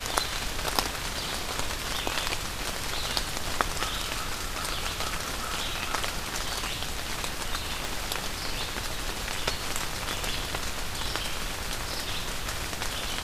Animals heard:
American Crow, Red-eyed Vireo